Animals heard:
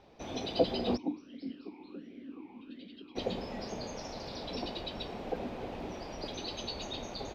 Brown Woodland-Warbler